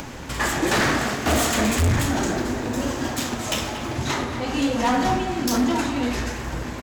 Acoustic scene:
crowded indoor